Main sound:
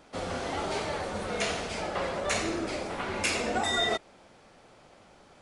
laughter